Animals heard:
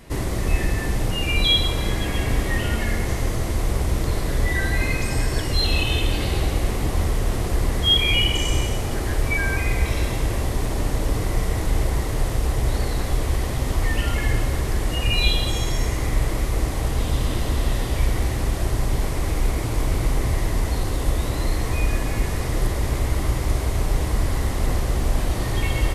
Wood Thrush